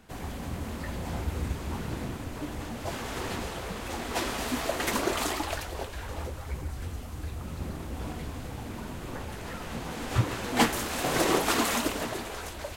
Recorded in Destin Florida
Strange sound I found when waves hit the jetty. Recorded from under the jetty itself. Just strange.
water, gurgle